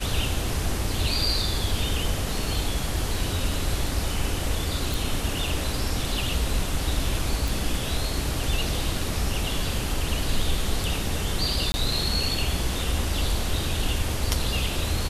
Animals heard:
Eastern Wood-Pewee, Red-eyed Vireo